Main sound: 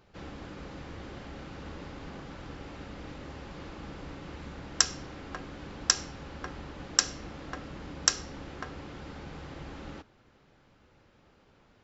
valve